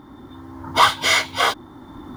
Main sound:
sniff